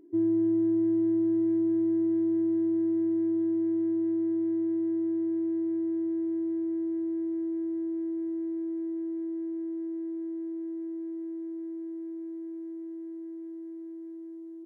A (5th) string open, and the D (4th) string 2nd fret. Down strum.